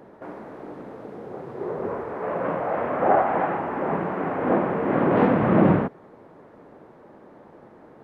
Dogfighting Jets
Three jets jockey for position over a small town
aviation, dogfight, flight, jet, plane